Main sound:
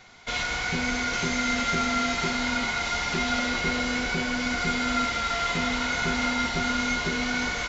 slide rail